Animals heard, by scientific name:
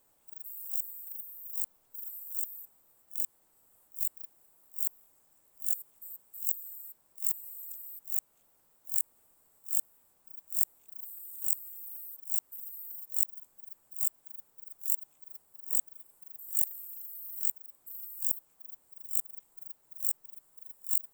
Euchorthippus elegantulus